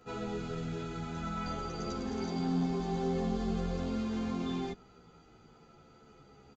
Mysteric Milkyway
I think I caught a sound that represents a space documentary, the mysteries of the universe, which is both comforting and a little chilling. Enjoy your meal.